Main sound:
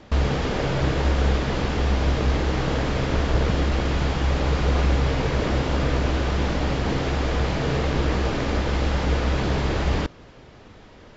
fan